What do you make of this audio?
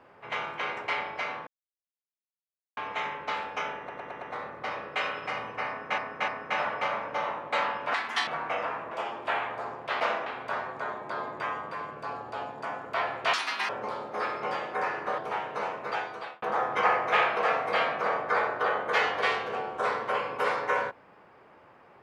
Ambiente - golpes de obra 2
Environment from workers arranging things...
MONO reccorded with Sennheiser 416
beats, workers